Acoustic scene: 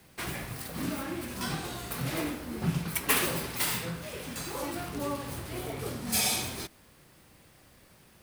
crowded indoor